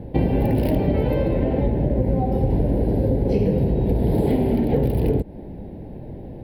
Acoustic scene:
subway station